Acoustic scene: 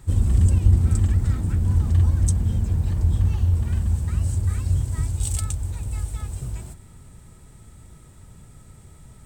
car